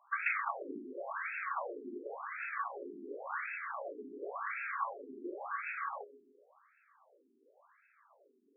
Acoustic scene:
restroom